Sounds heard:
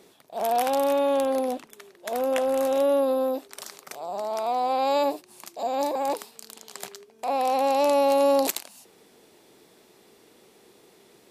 speech, crying and sobbing, human voice